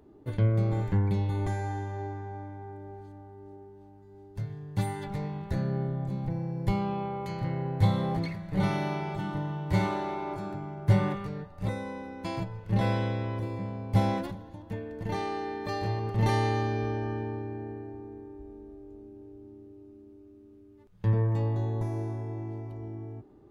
This is easey acoustic composition, plaed by arpeggio